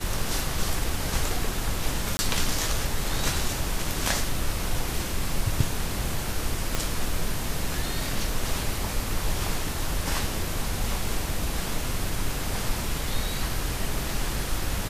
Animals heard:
Hermit Thrush